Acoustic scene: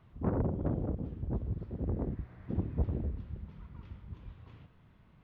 residential area